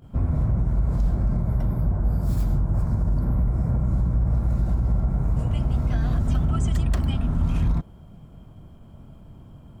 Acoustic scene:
car